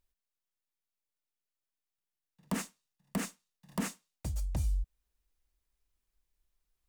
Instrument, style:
drum kit, funk